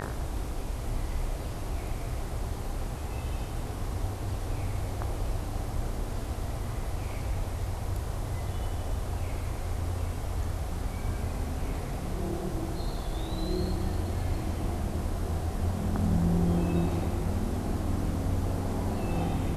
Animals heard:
Eastern Wood-Pewee, Wood Thrush